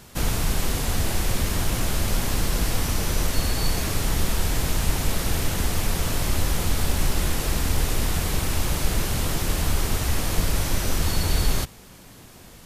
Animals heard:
Black-throated Green Warbler, Ovenbird